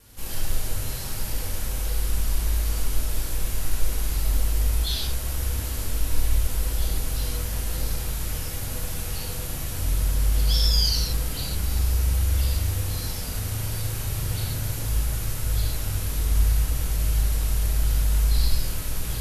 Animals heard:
Hawaii Amakihi, Hawaiian Hawk, House Finch